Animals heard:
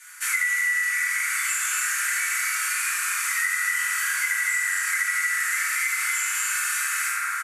Yellow-backed Oriole